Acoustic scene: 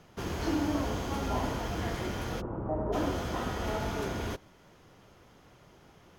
subway station